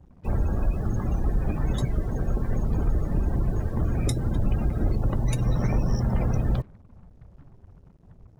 SUV DIRT ROAD POV
Recording of a SUV passing a dirt and rocky road with lots of rattling. Recorded with the mic going out the window. Exterior night with faint crickets in the background.
Sound Devices 744T
Sanken CS3 E